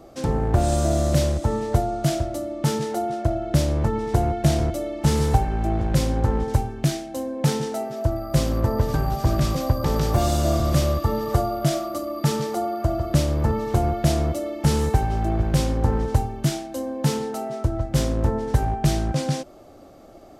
A mysterious beat for your mysterious projects!
thriller, mystery, Suspenseful, tense, adventure